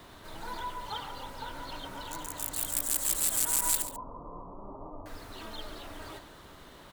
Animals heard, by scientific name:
Pseudochorthippus parallelus